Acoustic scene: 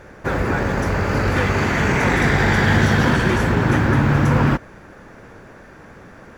street